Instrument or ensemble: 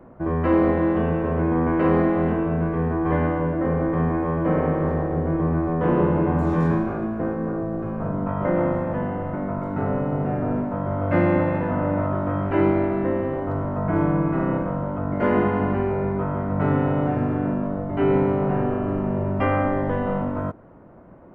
solo piano